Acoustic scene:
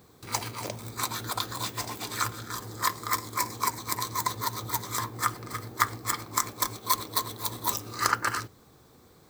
restroom